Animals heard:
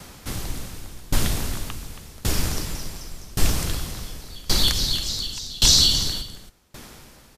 Blackburnian Warbler, Ovenbird